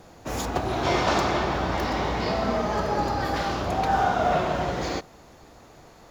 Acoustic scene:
crowded indoor